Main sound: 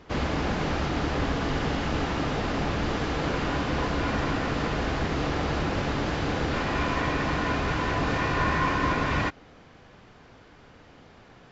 fan